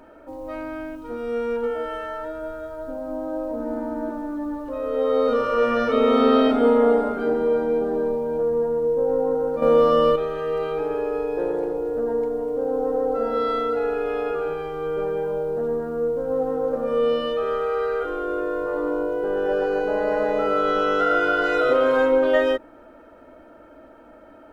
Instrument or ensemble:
wind octet